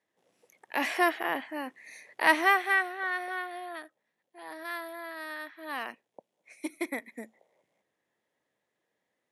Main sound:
laughter